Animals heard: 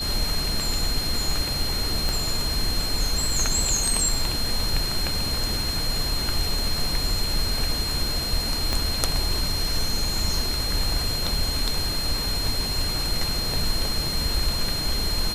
Black-and-white Warbler, Brown Creeper, Northern Parula